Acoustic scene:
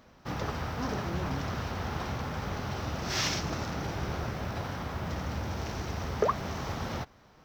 residential area